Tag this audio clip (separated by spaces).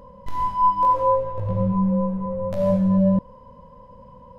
greeting bell alarms doorbell